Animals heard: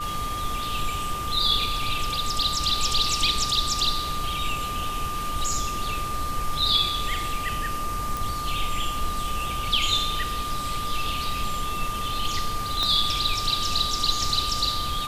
American Robin, Blue-headed Vireo, Hermit Thrush, Ovenbird, Red-eyed Vireo, Unknown